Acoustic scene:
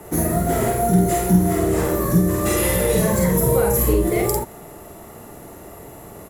crowded indoor